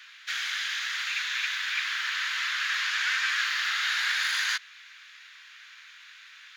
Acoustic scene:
street